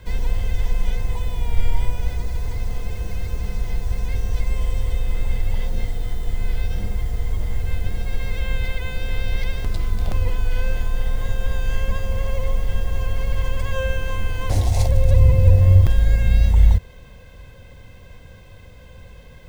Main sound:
mosquito